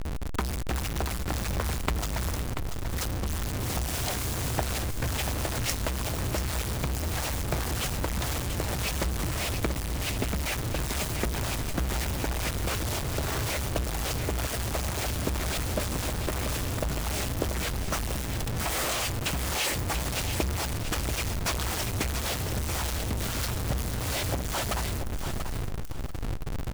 footstep concrete walking running scuff clean concrete dry hard-001
clean, concrete, dry, footstep, hard, running, scuff, step, stone, walking